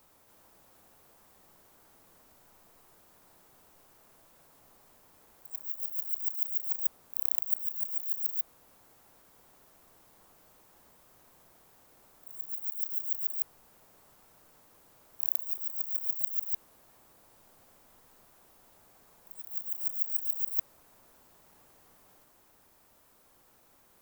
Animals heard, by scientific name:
Parnassiana gionica